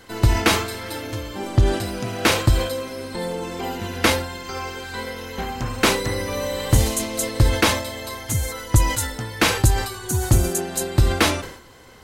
Bewitched - Dark Hip Hop Music
This is a hip hop beat with a dark twist. Would work great for cinematic use in a horror or action film to build tension and the feelin of horror! Created in FL Studio
background, hip, hop, beat, rainy, scary, dance-music, RB, thunder, music, dance, dark, rap